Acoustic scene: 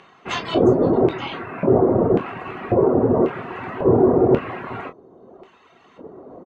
car